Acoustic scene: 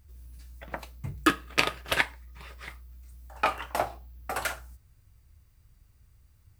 kitchen